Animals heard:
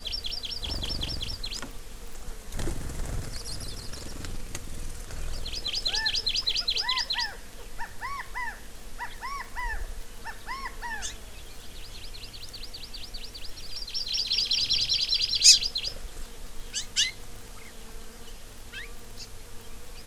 California Quail, Hawaii Amakihi, House Finch